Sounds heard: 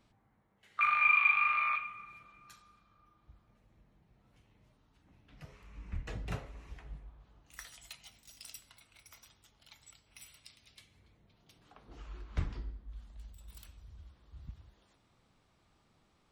bell ringing, door open close, keychain